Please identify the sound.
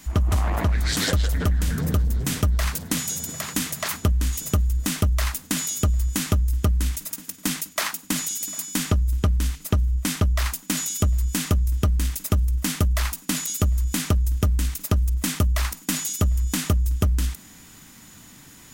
185 Drum n Bass
Layered Drumsounds and Tonal. Build with Polyplex (Reaktor) Shaped and Compressed
Created in Music Studio
Bass, Dnb, Drum, Drums, Loop, n